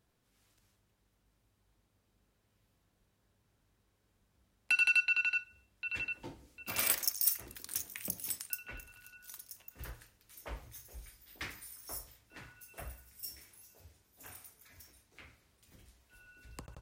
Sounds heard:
footsteps, keychain, phone ringing